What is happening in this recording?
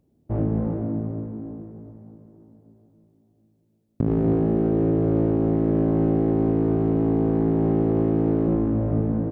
horn sound made with synth in Reason and processed with reverb